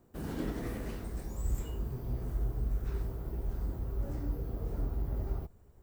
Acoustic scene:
elevator